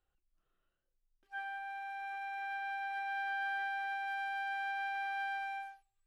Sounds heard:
wind instrument and woodwind instrument, musical instrument, music